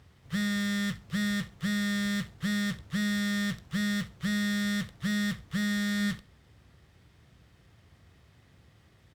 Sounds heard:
telephone, alarm